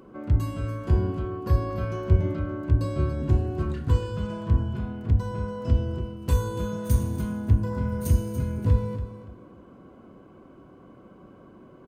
Guitar Jam-Loop "Hyperspace Leap"
This is experimental performace with Ableton live, where i using acoustic-guitar, Electric-guitar, Double bass, tmbourine and shaker like percussion, and Novation lanchKey mini and Akai Lpd 8 like midi-controllers. Melodic and sentimental music, using fingerpicking technique.
Tempo - 100 bpm.
live, electric-guitar, music, Abletonlive, oscillation, instrumetal, song, sound, double-bass, Shaker, sentimental, melodies, percussion, beautiful, Jam, experimental, improvisation, kick, echo, fingerpicking, performance, electronic, chords, loops, acoustic-guitar, tambourine, melodical, guitar, solo